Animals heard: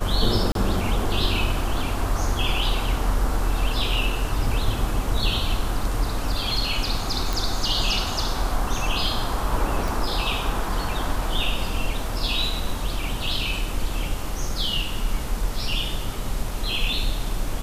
Black-capped Chickadee, Ovenbird, Red-eyed Vireo